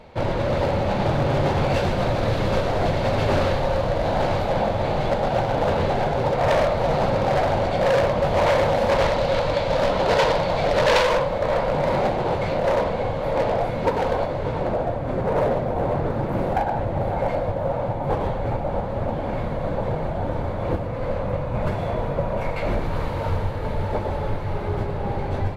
Victoria Line - Journey Ambience 1